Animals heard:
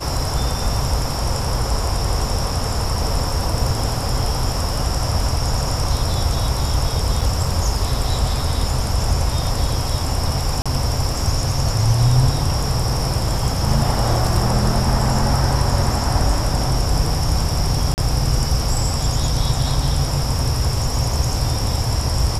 Black-capped Chickadee